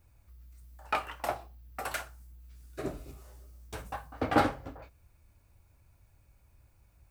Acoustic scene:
kitchen